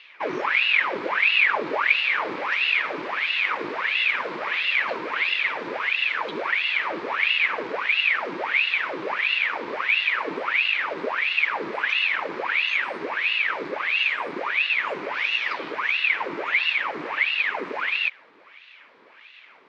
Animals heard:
European Starling, Red-winged Blackbird